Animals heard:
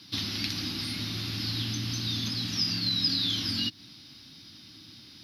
Golden-faced Tyrannulet, Rufous-collared Sparrow